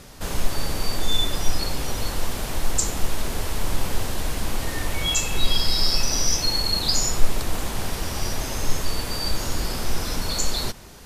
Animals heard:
Black-throated Green Warbler, Hermit Thrush, Ovenbird